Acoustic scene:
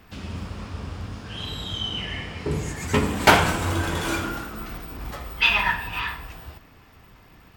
elevator